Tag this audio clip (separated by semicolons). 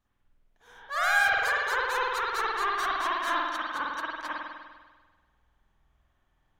laughing; laughter; laugh; woman; female; giggle